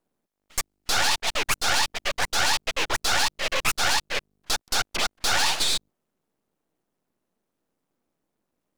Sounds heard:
scratching (performance technique), musical instrument, music